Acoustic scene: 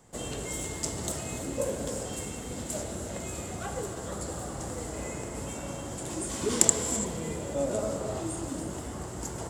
subway station